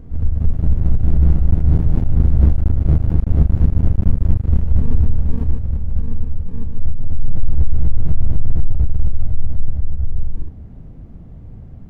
This sound is a UFO sound effect created from a waveform generator(can't remember which program I used). Nothing was thought out, sound was manipulated by ear. However, if you decide to use this in a movie, video or podcast send me a note, thx.